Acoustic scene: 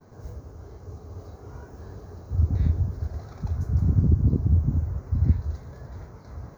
park